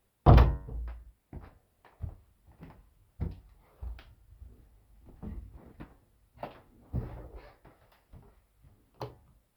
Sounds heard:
door open close, footsteps, light switch